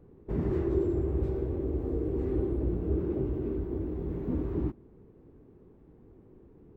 train collection - recyclart, brussels
Sounds of trains passing above an art atelier in Brussels, Belgium; the room is right below the railway, so you can hear trains making different kinds of rumbles and noises from the other side of the ceiling.
It was recorded with a Tascam HD-P2 recorder and a Sennheiser MKH50 directional microphone.
I selected only the train-passing moments, there is a metal door shaking on the background and maybe some traffic, but I think it's cool enough.